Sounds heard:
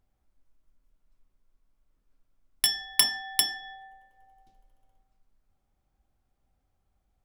chink and clink, glass